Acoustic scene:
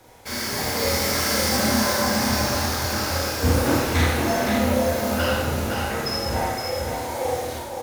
restroom